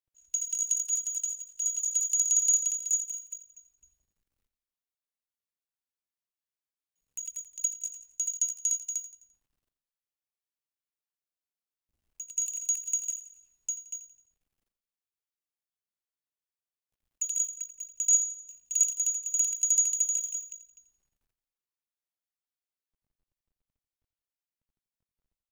02 - Tiny pottery bell
CZ, Czech, Panska